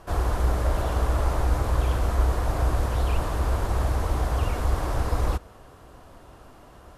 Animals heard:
Red-eyed Vireo